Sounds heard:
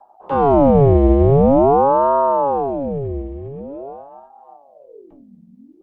bowed string instrument, musical instrument, music